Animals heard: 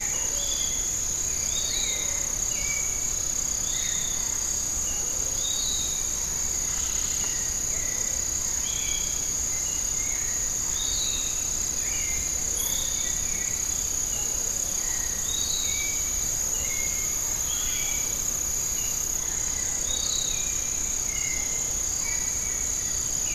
Goeldi's Antbird, Hauxwell's Thrush, Piratic Flycatcher, Spix's Guan, unidentified bird